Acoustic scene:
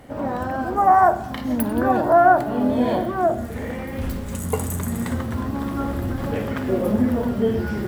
restaurant